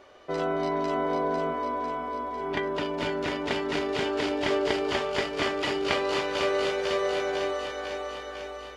Heavily processed guitar harmonics processed through a DigiTech 2101 Artist Pro processor. Recorded late at night in Collingswood, NJ, USA. Can you tell?